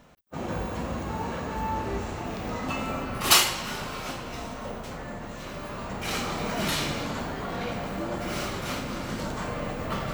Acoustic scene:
cafe